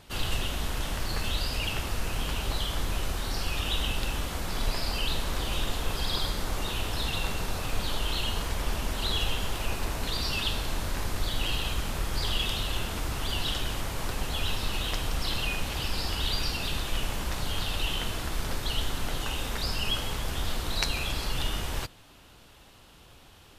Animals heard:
Red-eyed Vireo